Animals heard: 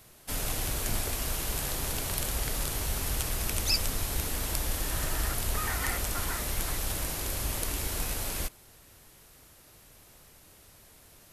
Erckel's Francolin, Hawaii Amakihi